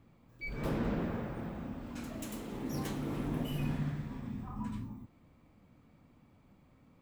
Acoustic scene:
elevator